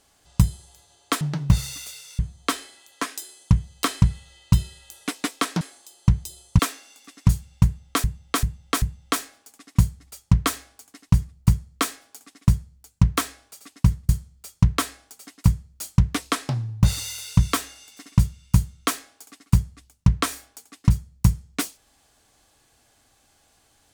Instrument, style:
drum kit, rock